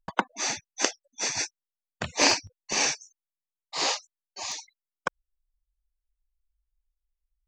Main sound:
sniff